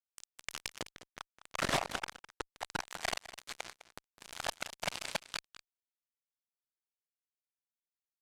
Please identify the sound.
Ice 10 - reverse
Derived From a Wildtrack whilst recording some ambiences
BREAK, cold, crack, effect, field-recording, foot, footstep, freeze, frost, frozen, ice, snow, sound, step, walk, winter